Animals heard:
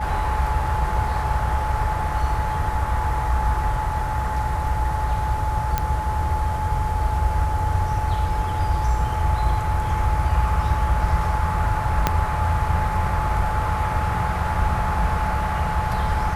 unidentified bird